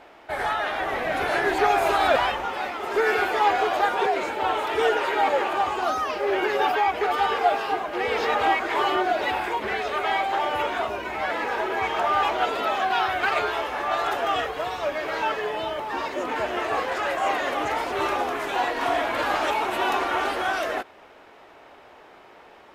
Recorded with a brandless voice recorder & edited the best parts together.
protest, shouting, riot, corona, fieldrecording, UK, covid1984, political, lockdown, demonstration